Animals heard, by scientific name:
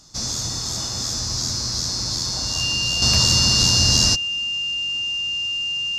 Megatibicen pronotalis